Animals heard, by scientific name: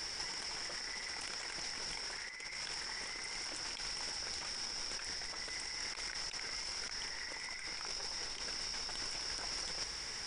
Boana albopunctata